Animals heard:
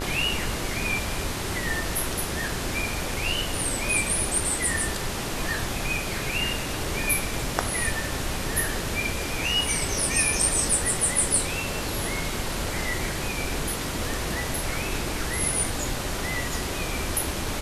Chestnut-capped Brushfinch, Yellow-backed Oriole